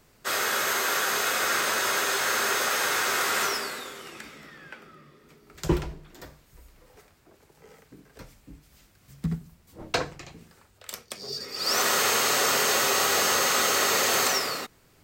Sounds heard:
vacuum cleaner